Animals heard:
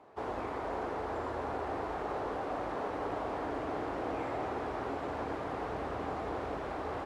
Veery